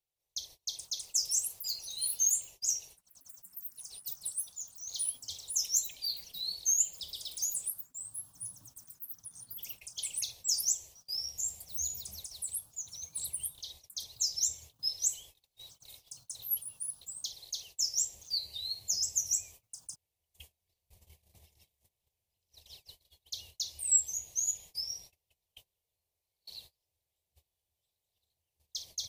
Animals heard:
Amethyst Sunbird